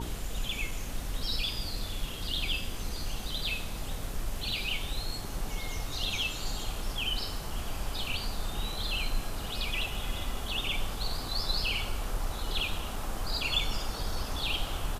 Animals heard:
Black-capped Chickadee, Blackburnian Warbler, Eastern Wood pewee, Hermit Thrush, Red-eyed Vireo